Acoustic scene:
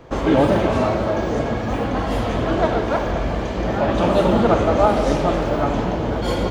crowded indoor